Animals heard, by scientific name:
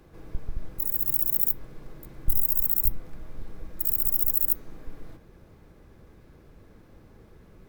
Bicolorana bicolor